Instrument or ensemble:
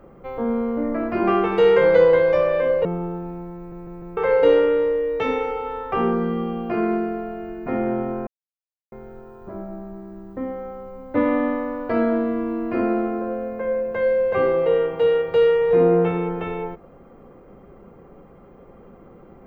solo piano